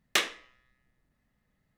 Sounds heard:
clapping, hands